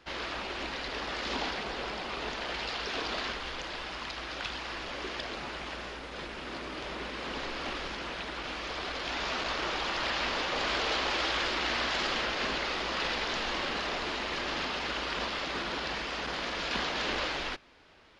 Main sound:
waves